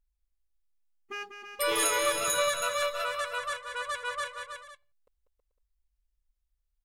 listen for the tiny beeps :BY TALLULAH ABERNATHY